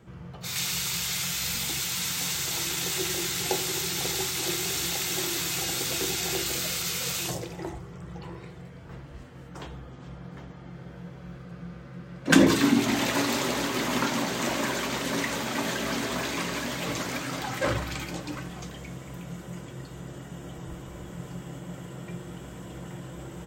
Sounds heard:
footsteps, running water, toilet flushing